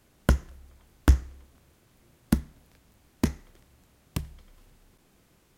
bike seat
hitting leather seat of a bike
seat, bicycle, leather, bike